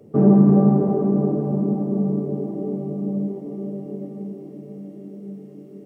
ESCURSIONI MODULARI-SEQPATCH 01a
Modular sequence patch with a Modular Synthesizer System
Mainly Doepfer / Buchla / Dreadbox / DIY modules